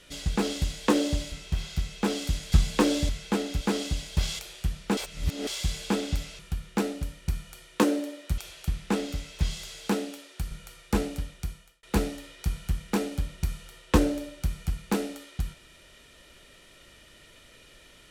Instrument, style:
drum kit, rock